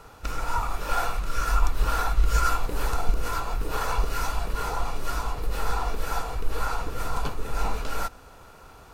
Dragging finger against wood
dragging finger against longboard deck
dragging, longboard, wood, MUS152